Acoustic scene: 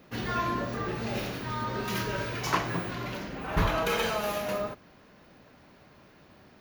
cafe